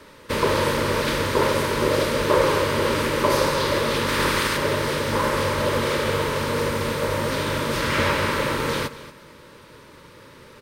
two women walking in subway
Two women with high heels passing by consecutively in a subway of a Cologne underground station.OKM binaurals, Marantz PMD671